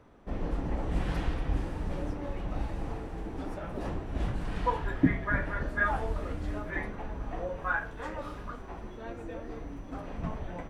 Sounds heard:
subway and metro and underground, rail transport, vehicle